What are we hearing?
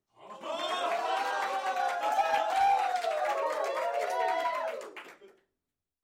Recorded inside with a group of about 15 people.